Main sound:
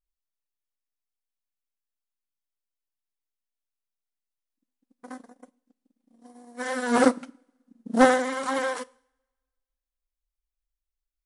insect buzz